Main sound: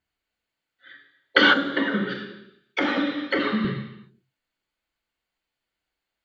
cough